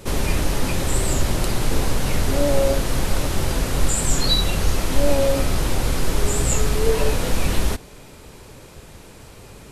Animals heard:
Andean Solitaire